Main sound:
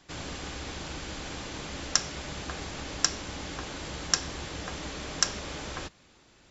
valve